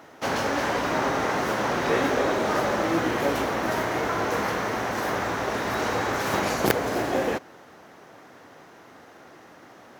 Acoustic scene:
subway station